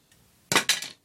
Dropping Wood 2
Various sounds made by dropping thin pieces of wood.